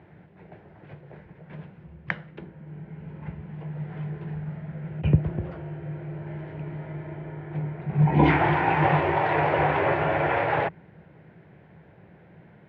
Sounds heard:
light switch, toilet flushing